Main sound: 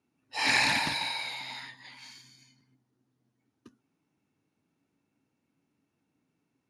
sigh